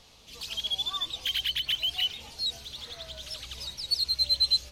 porto birdmarket 24
Porto, Portugal, 19.July 2009, Torre dos Clerigos: Tropical birds in cages on a birdmarket. Few birds whistling in foreground, other birds and human voices in the background.